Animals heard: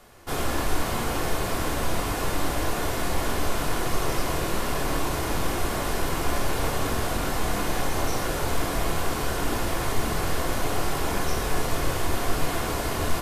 Fox Sparrow